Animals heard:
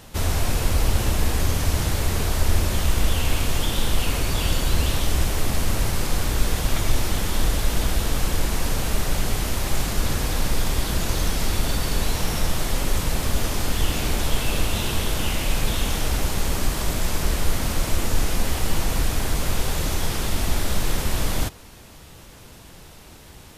Black-throated Green Warbler, Scarlet Tanager